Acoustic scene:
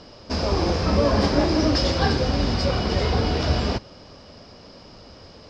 subway station